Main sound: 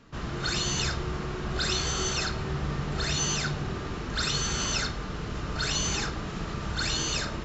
slide rail